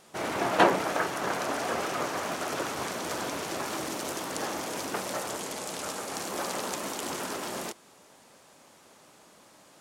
FX - cascada de piedras
stonefall, stone, fall